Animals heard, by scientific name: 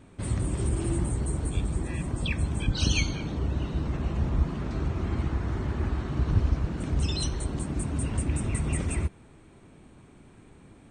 Yoyetta celis